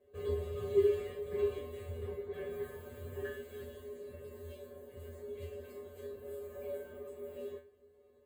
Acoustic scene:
restroom